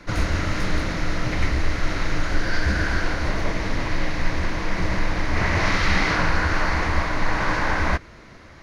train lausanne geneva changing wagon binaural
between two wagon then inside the train.
binaural, close-up, field-recording, noise, outside, railway, train